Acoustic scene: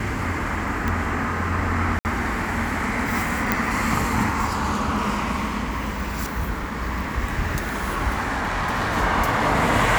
street